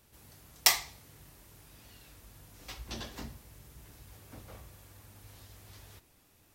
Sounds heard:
door open close, light switch